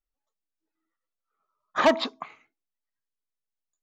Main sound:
sneeze